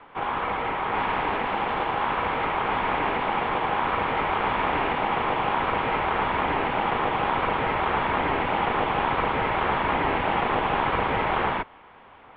Chasing monster
sounds of something paranormal chasing.